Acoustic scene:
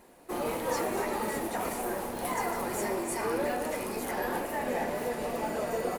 subway station